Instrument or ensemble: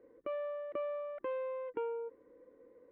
electric guitar